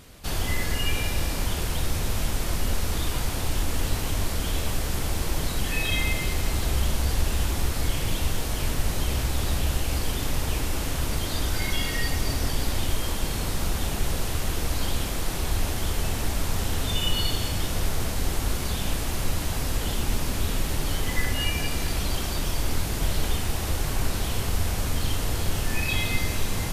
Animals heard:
Red-eyed Vireo, Wood Thrush, Yellow-rumped Warbler